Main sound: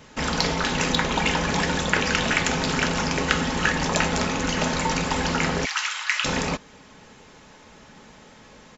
pump